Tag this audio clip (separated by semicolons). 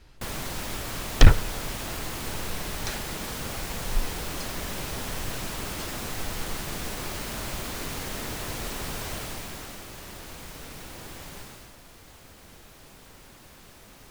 mouth; spit; OWI